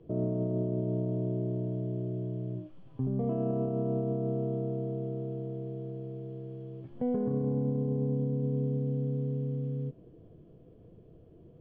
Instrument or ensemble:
electric guitar